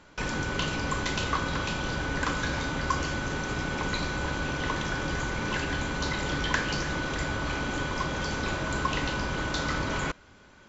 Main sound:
pump